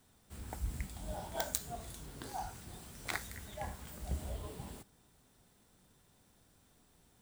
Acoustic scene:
park